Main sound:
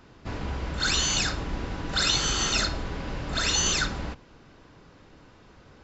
slide rail